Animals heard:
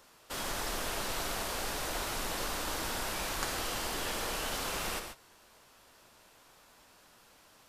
Hermit Thrush